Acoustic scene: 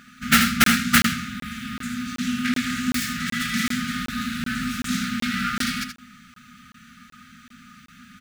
cafe